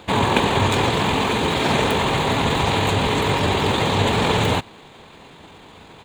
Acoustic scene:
street